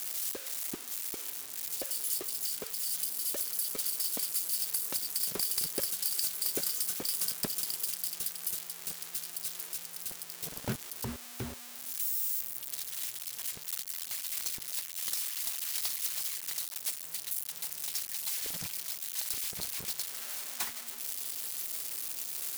Soundscape ESDP group
This composition is made with sounds recorded by other participating schools.